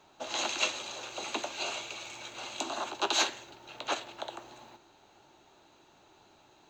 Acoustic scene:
elevator